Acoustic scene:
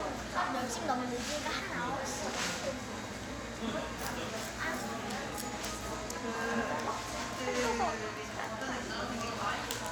cafe